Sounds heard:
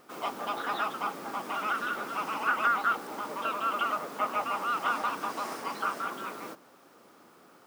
fowl, livestock and farm animals and working animals, animal